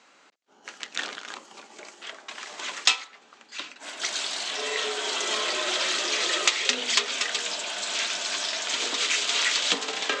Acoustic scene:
kitchen